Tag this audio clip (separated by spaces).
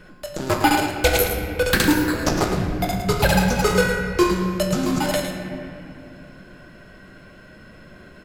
sounds weird beats